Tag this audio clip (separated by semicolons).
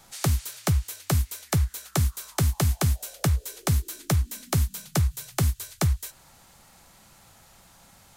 Clap; Hardcore; Hardstylez; Snare; Hard; Electric-Dance-Music; Rave; Loop; EDM; Drum-Loop; Open-HH; Dance